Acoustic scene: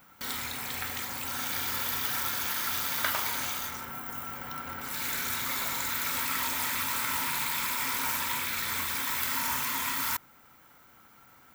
restroom